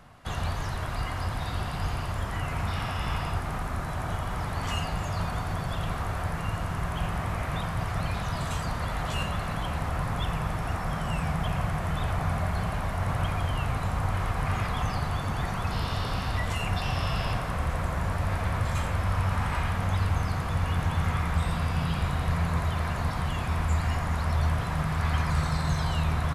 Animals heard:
American Goldfinch, Common Grackle, Northern Cardinal, Red-winged Blackbird, unidentified bird